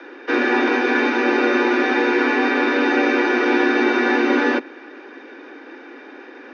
Created using spectral freezing max patch. Some may have pops and clicks or audible looping but shouldn't be hard to fix.
Atmospheric, Freeze, Sound-Effect, Everlasting, Still, Soundscape, Background, Perpetual